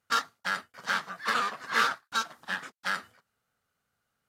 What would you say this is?
Recording of ducks